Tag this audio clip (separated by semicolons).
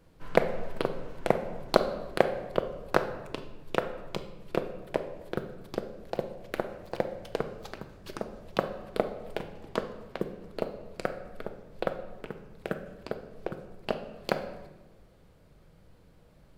pavement; footsteps